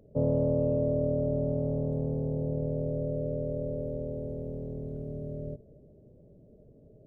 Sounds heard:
piano, keyboard (musical), musical instrument, music